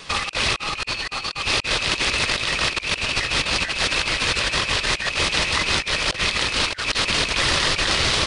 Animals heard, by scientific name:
Boana prasina, Elachistocleis bicolor, Sphaenorhynchus surdus